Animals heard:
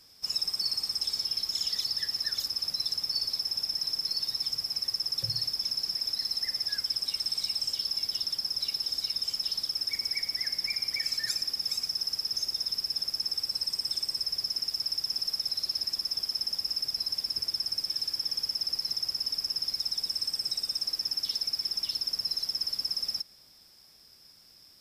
Red-chested Cuckoo, Vitelline Masked-Weaver